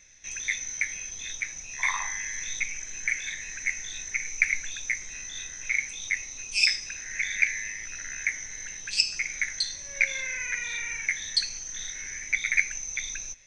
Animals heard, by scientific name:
Dendropsophus minutus, Dendropsophus nanus, Leptodactylus podicipinus, Phyllomedusa sauvagii, Physalaemus albonotatus, Pithecopus azureus